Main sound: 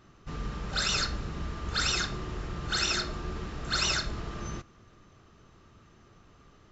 slide rail